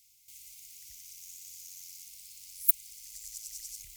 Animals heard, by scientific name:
Poecilimon affinis